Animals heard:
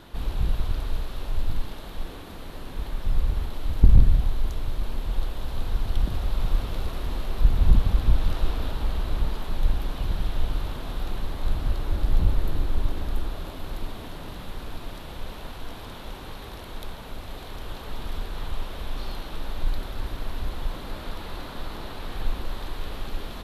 Hawaii Amakihi